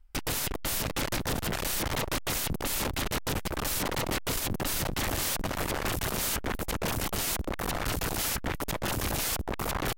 Weird Resonance Turntable-ish Breakbeat Thing
cool, break-beat, whoa, turntable, ok-wut, weird